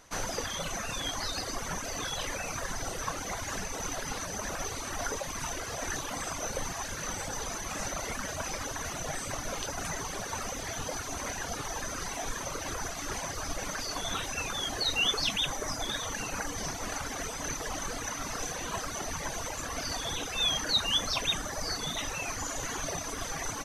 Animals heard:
Rufous-breasted Wren